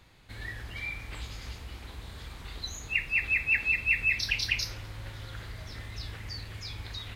Nightingale song
Well, I gave it another try and managed to record another nightingale, this time near the river Leine. One can also hear a bloke running by, a distant train and some other birds, like a blackcap and a blackbird.
This nightingale was singing its song in the evening in the undergrowth next to a river in the south of Hannover / Germany, on the 20th of May 2007. I managed to record all this with the Sony HiMD MiniDisc Recorder MZ-NH 1 in the PCM mode and the Soundman OKM II with the A 3 Adapter.